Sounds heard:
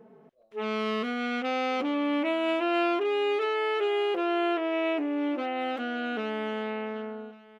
wind instrument and woodwind instrument, musical instrument, music